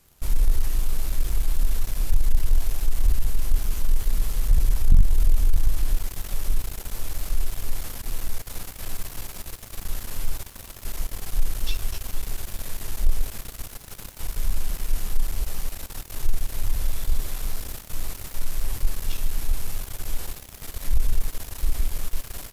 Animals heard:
Rock Wren